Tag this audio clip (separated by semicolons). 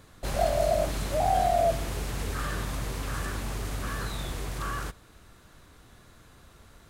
Farm; Atmosphere; Field-Recording